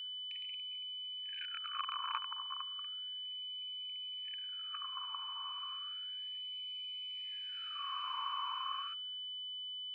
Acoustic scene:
street